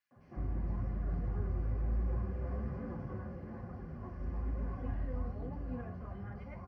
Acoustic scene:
cafe